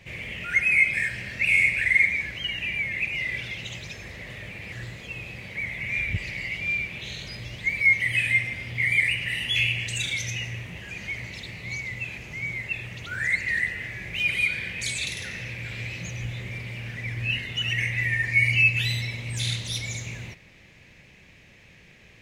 Spring singing of Dutch birds
Audio recording from the attic window.
Small Dutch town Duiven.
Mid 2000's